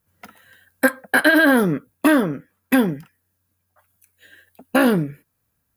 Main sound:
throat clearing